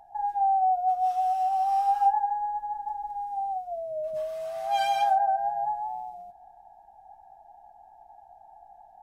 Jules' Musical Saw no voices
Here's the same Musical Saw but with some sound processing to edit out our voices.
saw, musical, edited, jules